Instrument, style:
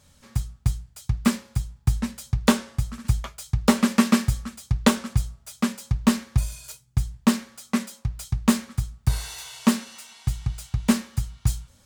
drum kit, rock